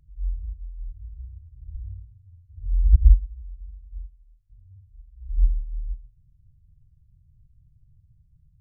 Filtered & Amplified - 21432 daveincamas May 18 1980 Mt. St. Helens Eruption From 140 Miles Away
This is a filtered and heavily amplified version of daveincamas "Mt. St. Helens Eruption From 140 Miles Away" recording. I examined the sound in a spectral analyser and filtered all the sounds that were not related to the low-frequency booms.
volcano, explosion, field-recording, eruption, mt-st-helens, remix